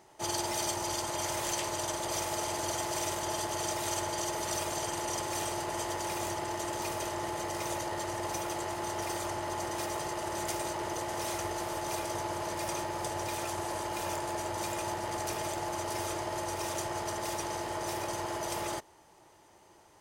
Kaitafilmiprojektori, filmiprojektori, kelaus / Film projector, narrow-film, load up, rewind, film rasping, loose end flapping, stop, switch off, a close sound, Bolex SP80
8 mm projektori Bolex SP80. Filmin pujotus, kelaus, projektorin surinaa, filmin rahinaa, pysähdys, filmin pää jää läpsymään, sammutus.
Paikka/Place: Suomi / Finland / Nummela
Aika/Date: 26.10.1999
Field-Recording, Film, Film-projector, Filmi, Filmiprojektori, Finland, Finnish-Broadcasting-Company, Flap, Flapping, Home-movie, Kaitafilmi, Projector, Projektori, Rewind, Soundfx, Suomi, Tehosteet, Yle, Yleisradio